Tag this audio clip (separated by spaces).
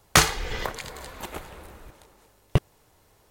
dragon dungeons breaks amen breakcore rough breakbeat medieval